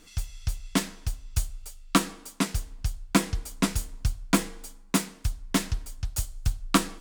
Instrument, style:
drum kit, rock